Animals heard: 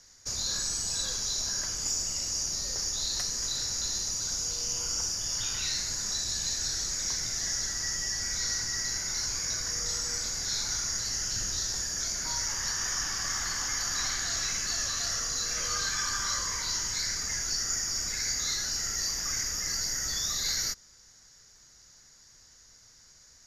Black-fronted Nunbird, Rufous-fronted Antthrush, unidentified bird